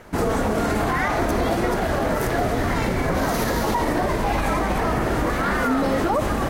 street sounds Seoul
Recorded while walking through the streets in Seoul, South Korea
Korean, Seoul, street, voices